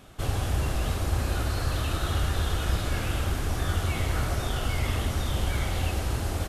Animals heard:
American Crow, Northern Cardinal